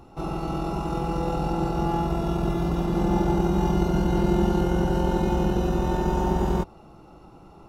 Dark Shepard Tone 3
Endlessly rising Shepard tone created on Renoise DAW with the help of "mda Shepard" and few other modifications were applied. May be applied to intense action or horror scenes in movies or videos...
movie, shepard, renoise, thrill, creepy, sinister, glissando, scary, ascending, intense, film, ost, zimmer, dark, soundtrack, phantom, suspense, atmosphere, fear, anxious, hans, trippy, spooky, tone, horror, risset, drone, rising, haunted